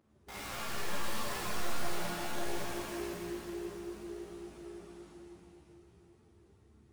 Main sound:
piano